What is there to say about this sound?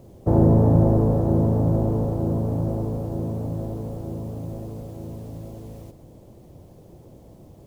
A piece that could be used as a paused video game screen
game, Movie, Sound, SFX, Dark, Design, Film, Video, Magic, Ambient, Free, Cinematic, Atmosphere, Background, Recording, Sound-Effects